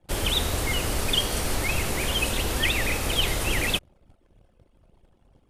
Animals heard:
Black-headed Grosbeak